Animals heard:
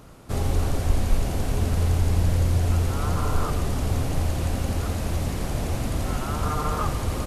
unidentified bird